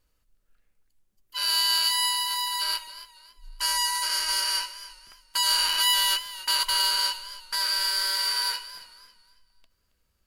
I recorded the sound of the oboe reed I made by myself in my house , in Rome , on September 12 . I recorded with a Tascam DR - 05 .
instrument, oboe, orchestra, reed, woodwind